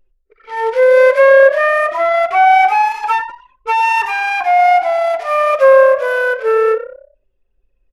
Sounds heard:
wind instrument and woodwind instrument, musical instrument, music